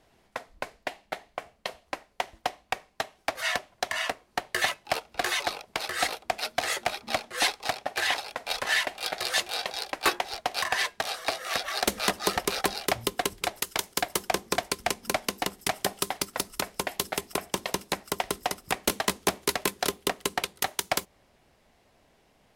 Soundscape GWAEtoyIS soundstory001
Genius Hour and radio club students from GEMS World Academy Etoy IS, Switzerland used MySounds from Pacé, in Ille-et-Vilaine students to create this composition.
TCR, Soundscape